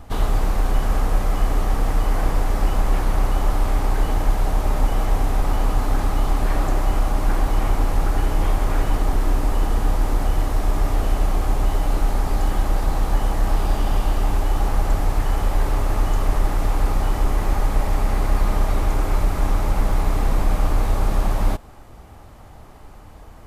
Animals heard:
Ovenbird, Red-winged Blackbird